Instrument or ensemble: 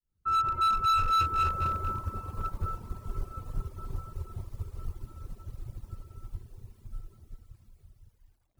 grand piano